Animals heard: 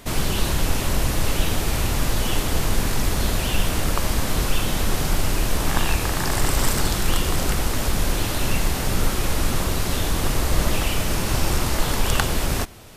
Red-eyed Vireo